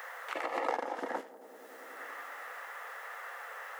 Rock Scrape 2
A stereo field recording of a granite rock being slid along granite bedrock. Rode NT-4 > FEL battery pre-amp > Zoom H2 line-in.
bedrock, field-recording, grind, rock, scrape, stereo, stone, xy